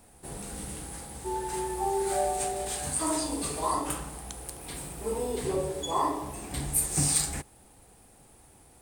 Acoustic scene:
elevator